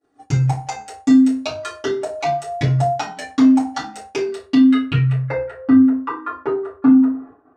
20140525 attackloop 78BPM 4 4 Analog 2 Kit mixdown6
This is a loop created with the Waldorf Attack VST Drum Synth. The kit used was Analog 2 Kit and the loop was created using Cubase 7.5. Each loop is in this Mixdown series is a part of a mixdown proposal for the elements which are also included in the same sample pack (20140525_attackloop_78BPM_4/4_Analog_2_Kit_ConstructionKit). Mastering was dons using iZotome Ozone 5. Everything is at 78 bpm and measure 4/4. Enjoy!
electronic, electro, dance, rhythmic, 78BPM, minimal, loop